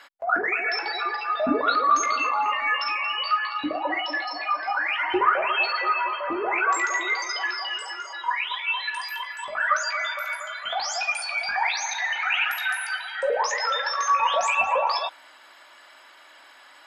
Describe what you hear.
Spacial Sci-Fi effects with stereo reverb. Advanced computer controls trough the space.